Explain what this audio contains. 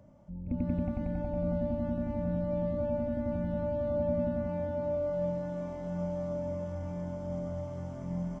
breaking world
This long dynamic ambient soundtrack can be used for creating some creepy and dark atmosphere for any project!